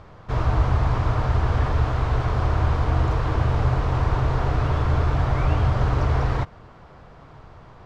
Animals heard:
Northern Cardinal